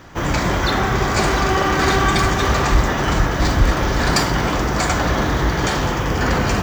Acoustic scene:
residential area